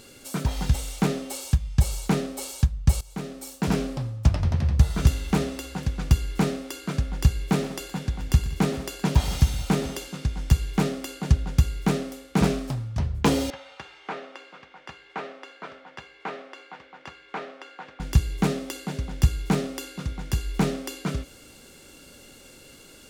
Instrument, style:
drum kit, jazz